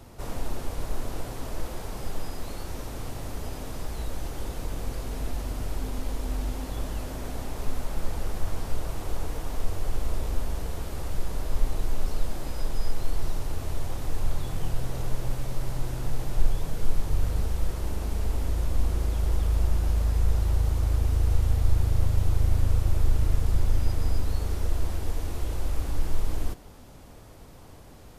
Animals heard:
Black-throated Green Warbler, Blue-headed Vireo